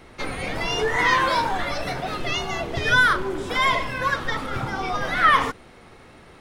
CHILDREN WALLA PARK park
CHILDREN WALLA PARK AMBIENT
ambient, children, park, walla